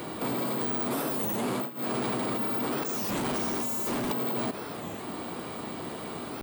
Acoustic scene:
bus